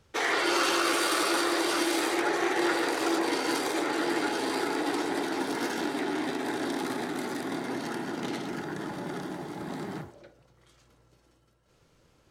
Cappuccino coffee steamer throating. - 01-01
espresso machine steaming or frothing milk, (was ment for a malfunction machine in the movie)